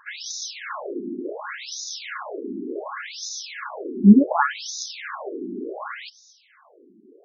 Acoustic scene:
car